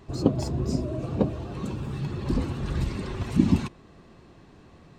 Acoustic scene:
car